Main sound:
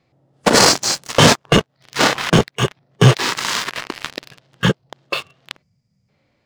throat clearing